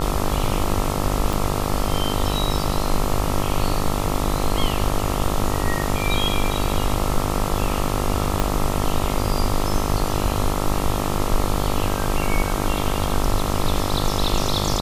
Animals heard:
American Crow, Eastern Wood pewee, Hermit Thrush, Ovenbird, Red-eyed Vireo, Yellow-bellied Sapsucker